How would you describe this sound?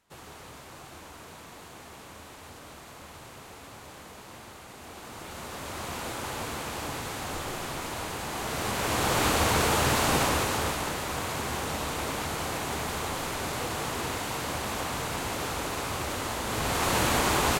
Little dam
Water streams on a dam beetween two ponds.
dam, water, stream